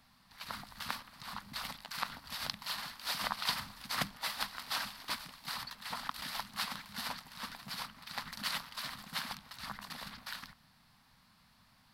Footsteps / walking fast on wet gravel (2 of 3)
feet, foot, footsteps, gravel, ground, steps, walk, walking, wet